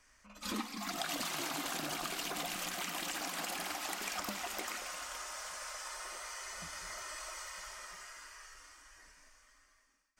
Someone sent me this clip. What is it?
Just sounds of toilet. Recorded on Blue Yeti.
toilet, bathroom, water